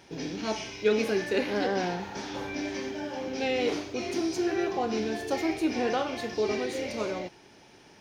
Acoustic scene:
restaurant